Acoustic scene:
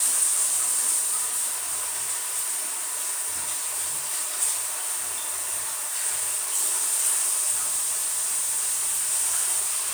restroom